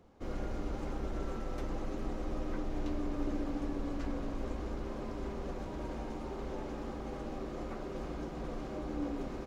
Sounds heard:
engine